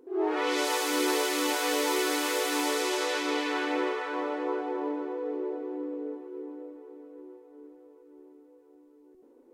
roland sweep
simple sweep created from old analogue synthesizer
sweep, pad